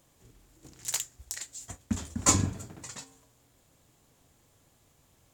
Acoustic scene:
kitchen